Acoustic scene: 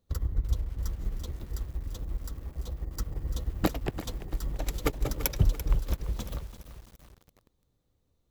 car